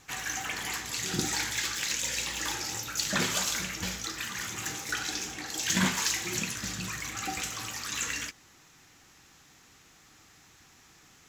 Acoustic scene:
restroom